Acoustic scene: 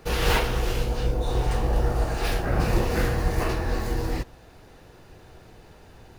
elevator